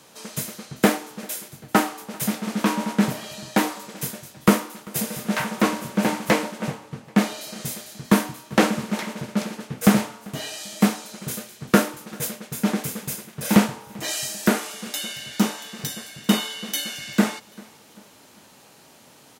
This is a recording I ade of my drum kit back in 2014 after receiving a new snare drum. Note that the head that came on the snare has since been replaced, so a new recording may be in order at some point.
sound-demonstration, binaural, music, drum-kit, percussion, improv